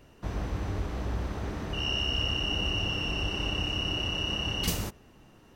Trainstation starting train
Field recording of an electric train starting at a Dutch trainstation.
closing, doors, Locomotive, Platform, Railway, start, starting, Station, Train